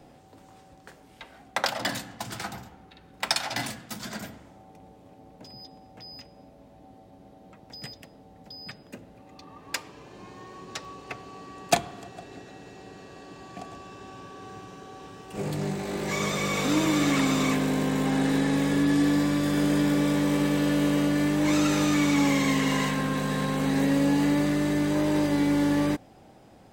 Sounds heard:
coffee machine, footsteps